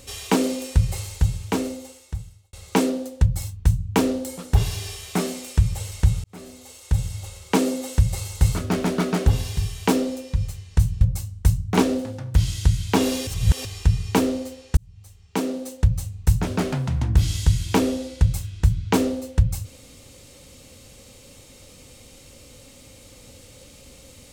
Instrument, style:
drum kit, rock